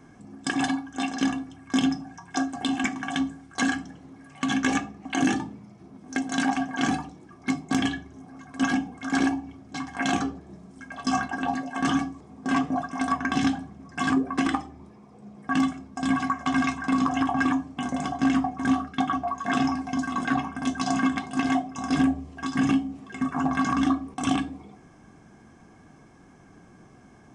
Bathtub-Drain
Stereo recording of me filling up the bathtub completely full. During the draining process, my drain/plughole makes loud "glugging" sounds, which starts around 12 seconds. A the ending, the water quietly swirls in a counter-clockwise motion into the drain/plughole.